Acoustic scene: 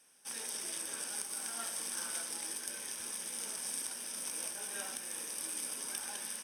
restaurant